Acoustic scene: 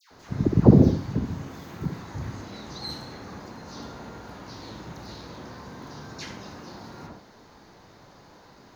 park